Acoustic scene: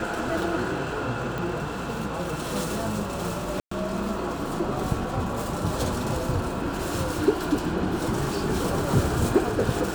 subway